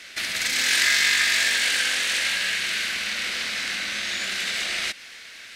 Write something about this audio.
20211010 PlaçaCentreCivicCarrer Humans Traffic Noisy Annoying
Urban Ambience Recording at the square in front of the Baró de Viver Centre Cívic, by Caracas Street, Barcelona, October 2021. Using a Zoom H-1 Recorder.
Annoying, Humans, Noisy, Traffic